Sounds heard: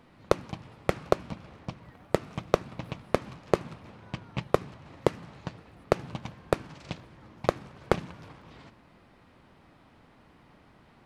fireworks, explosion